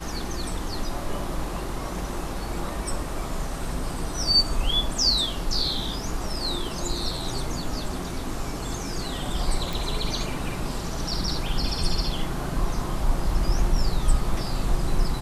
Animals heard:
House Wren, Rufous-collared Sparrow